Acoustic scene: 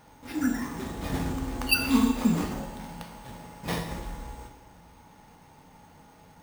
elevator